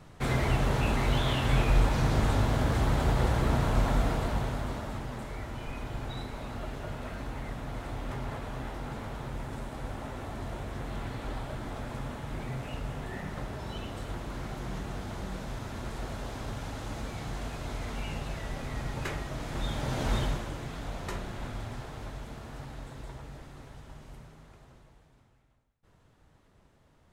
Recording by my Neumann TLM102 inside room, near opened window